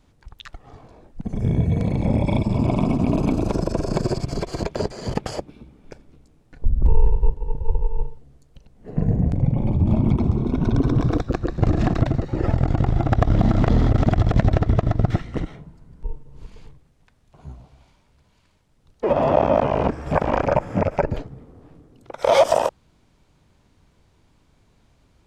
Large monster breathing, growls and screeches
Noises I made with my mouth into a Superflux PRO-268A and then heavily processed using compression, multitracking and messing around with formants and pitch.
The first 30 seconds or so are breathing noises, the final minute or so is screeches, the middle is growling.
At some point in the future I'll cut these files up into smaller pieces and remove irrelevant parts.
beast, breathing, creature, demon, growl, monster, processed, roar, screech, vocal